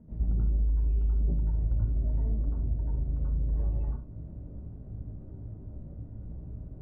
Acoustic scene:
car